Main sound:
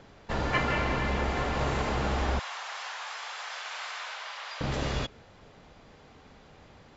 fan